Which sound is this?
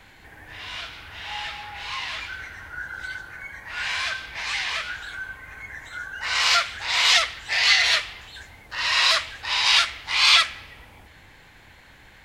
Cockatoos flying and squawking overhead.
Recorded with Zoom H1
Edited with Audacity